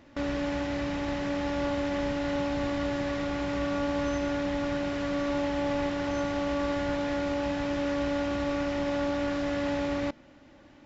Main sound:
fan